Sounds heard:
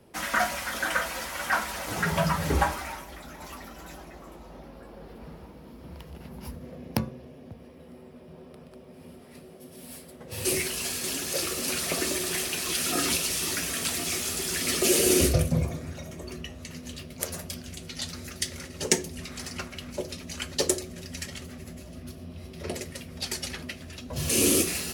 running water, toilet flushing